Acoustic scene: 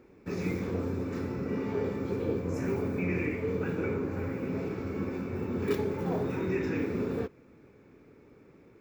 subway station